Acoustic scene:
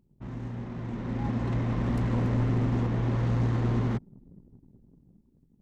subway